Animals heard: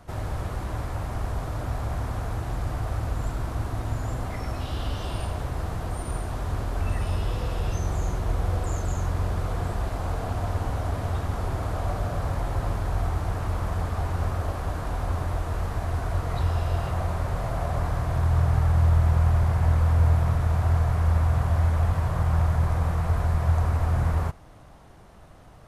European Starling, Red-winged Blackbird